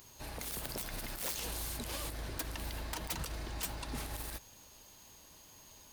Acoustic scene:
car